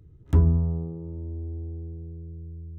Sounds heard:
bowed string instrument, musical instrument, music